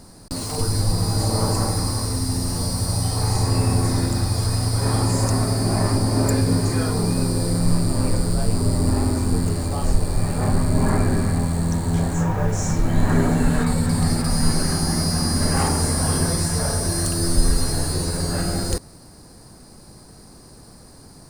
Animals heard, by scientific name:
Neocicada hieroglyphica